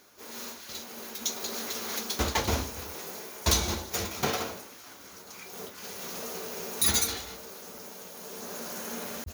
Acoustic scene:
kitchen